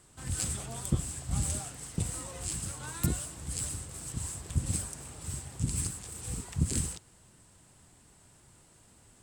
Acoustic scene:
residential area